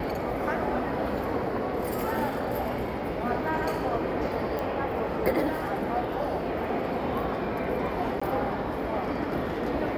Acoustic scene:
crowded indoor